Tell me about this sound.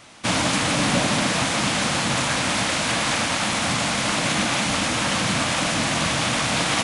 powerful rain, thunder and hailstorm
i recorded in Germany 2013.
A powerful storm including rain, thunder, hailstorm
deutschland, germany, gewitter, hagel, Hagelsturm, hailstorm, nature, rain, regen, relax, relaxation, sleep, sound, thunder, thunderstorm, weather